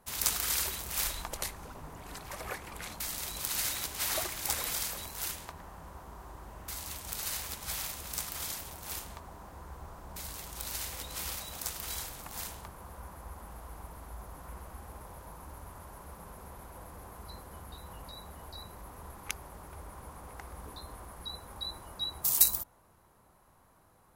SonicPostcard WB HaticeZoe
Here's the SonicPostcard from Hatice & Zoë , all sounds recorded and composition made by Hatice & Zoë from Wispelbergschool Ghent Belgium
wispelberg, cityrings, ghent, belgium, sonicpostcards